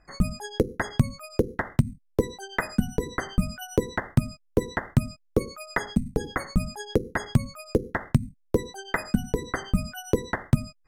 electronic loop chiptune background game